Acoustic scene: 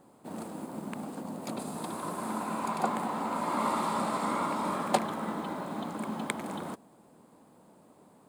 car